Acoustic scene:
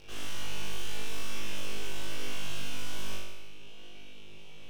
elevator